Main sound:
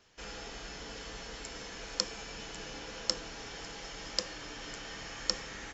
valve